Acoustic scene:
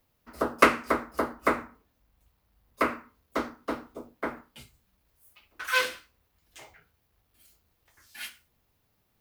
kitchen